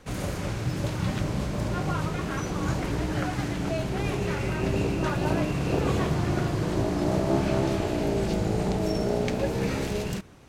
Thailand Bangkok side street activity voices +traffic med and light motorcycles calmer middle
side, traffic, activity, voices, Thailand, motorcycles, street, field-recording, Bangkok